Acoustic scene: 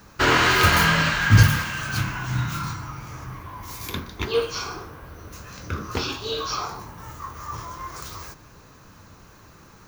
elevator